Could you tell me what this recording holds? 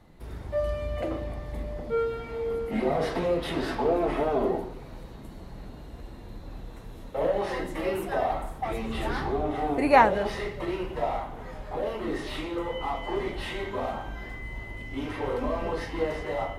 airport ambient sound
ambient sound at São Paulo airport, Brazil
airport, call, flight, sound